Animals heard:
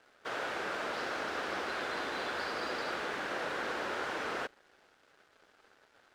Yellow-rumped Warbler